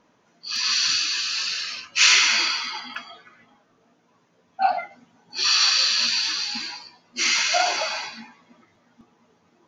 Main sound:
sigh